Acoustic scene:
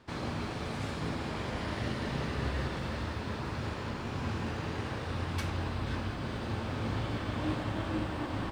residential area